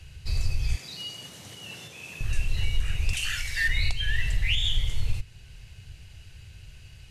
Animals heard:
Apapane, Chinese Hwamei